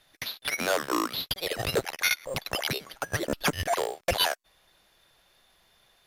MIXED NUMBERS. one of a series of samples of a circuit bent Speak N Spell.